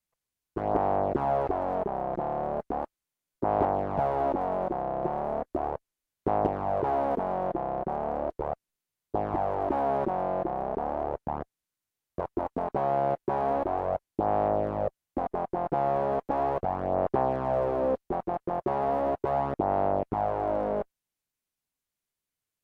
Cool Bass
Some bass phrases made in daHornet using the preset Low and Lower. The rhythm may be a bit choppy in some parts because of freestyling.
bass, buzz, club, deep, dub, electro, scratchy